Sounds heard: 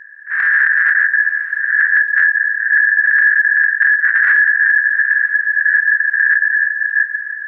wind